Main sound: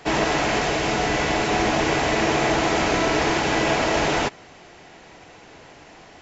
fan